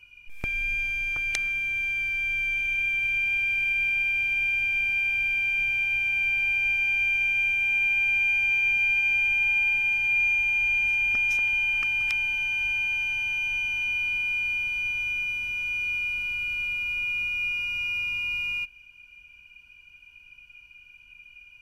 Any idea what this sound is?
After the boiling, our coffee maker did that sound.
coffee, maker